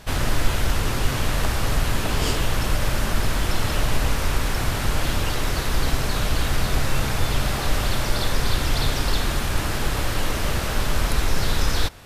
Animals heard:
Ovenbird